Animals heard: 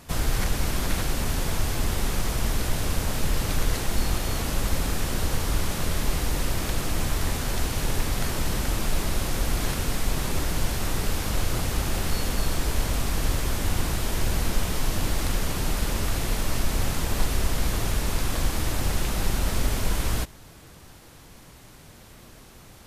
Black-throated Green Warbler